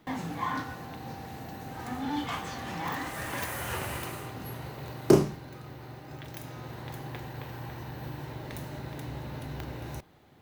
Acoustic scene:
elevator